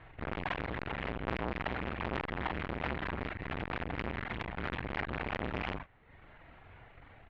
Lancaster Gate - Aggressive water fountain
ambiance, ambience, ambient, atmosphere, background-sound, city, field-recording, general-noise, london, soundscape